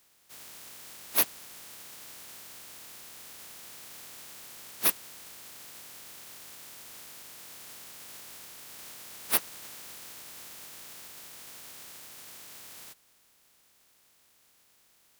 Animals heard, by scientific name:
Poecilimon affinis